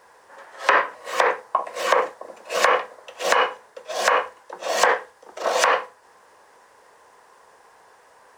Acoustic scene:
kitchen